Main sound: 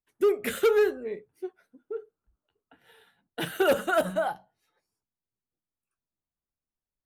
cough